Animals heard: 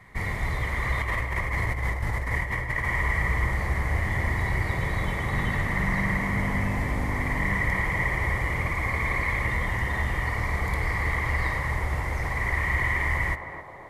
Eastern Wood-Pewee, Gray Catbird, Veery